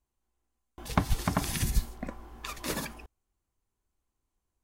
The sound of a ball dropping, and a small creature sniffing. Was made using Laptop Microphone, and recorded with Audacity.
Recorded 26/5/2014